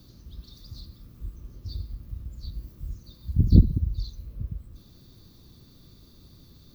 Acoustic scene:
park